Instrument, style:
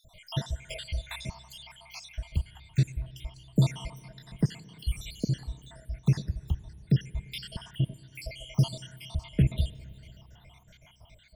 drum kit, rock